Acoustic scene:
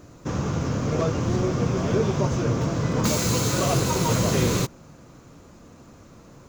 subway